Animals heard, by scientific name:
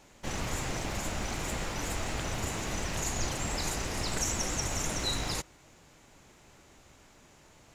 Pholidoptera aptera